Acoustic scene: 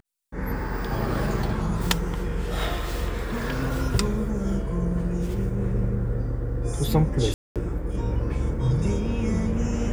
car